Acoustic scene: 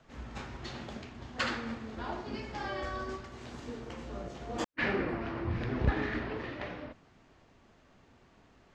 crowded indoor